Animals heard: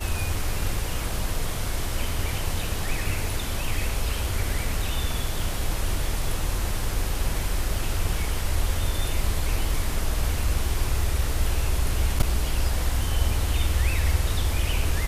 Black-headed Grosbeak